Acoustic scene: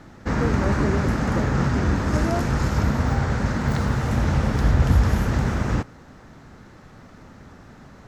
street